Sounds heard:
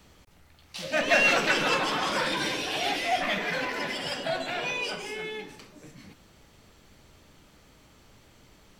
crowd, human group actions